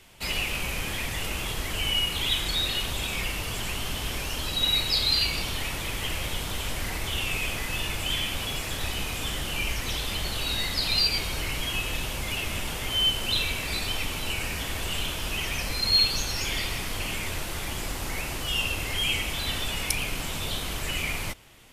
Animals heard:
American Robin, Hermit Thrush